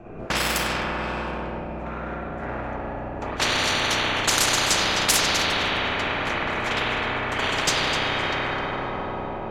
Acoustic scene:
kitchen